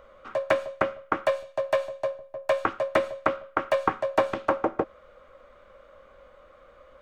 DM 98 707roomy prc
Vintage drum machine patterns
Beat, Drum, DrumLoop, Drums, Electric, Electro, Electronic, House, IDM, Loop, Machine, Retro, Trap, Vintage